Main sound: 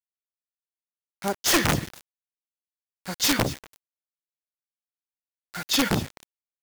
sneeze